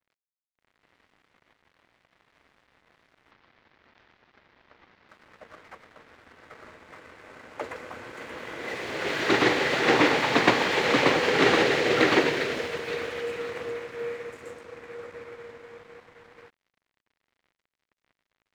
HÉV 2 Trains pass by city CsG
trains, city, field-recording, passby, train, rail